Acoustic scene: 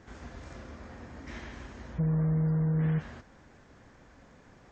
elevator